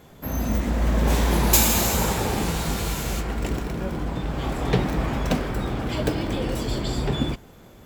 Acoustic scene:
street